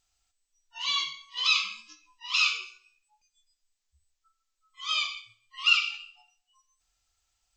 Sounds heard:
bird vocalization and bird call and bird song, bird, wild animals, animal